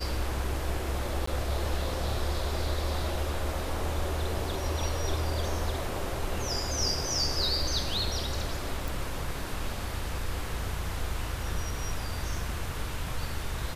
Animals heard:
Black-throated Green Warbler, Brown Creeper, Eastern Wood pewee, Louisiana Waterthrush, Ovenbird